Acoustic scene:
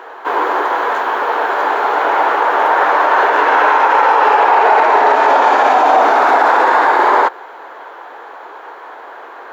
street